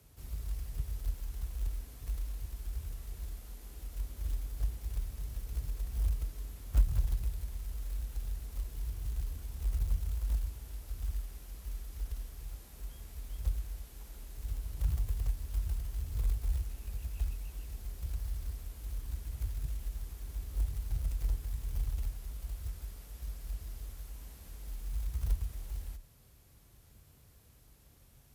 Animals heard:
Rock Wren